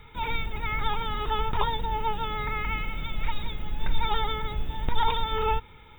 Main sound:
mosquito